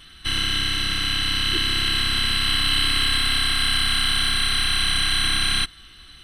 electromagnetic scan of a main railway close to the Dortmund TV tower.
high frequencies modulating and occasionally switching plus deeper tones at 200 Hz and lower.
recorded in Dortmund at the workshop "demons in the aether" about using electromagnetic phenomena in art. 9. - 11.